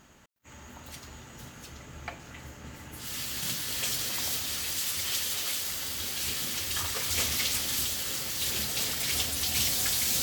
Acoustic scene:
kitchen